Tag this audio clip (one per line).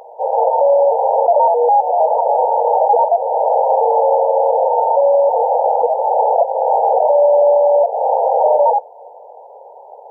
beeps
cw
data
electric
fake
ham
noise
radio
random
sdr
signal